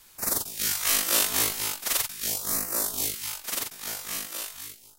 julie doreau son2
for this one I decided to use white noise, longer or shorter, modified with tremolo and a slower tempo and accelerated speed. Eevery sound was melted at the beginning and end, one noise has been reversed.